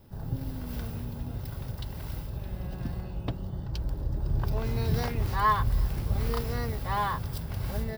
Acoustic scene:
car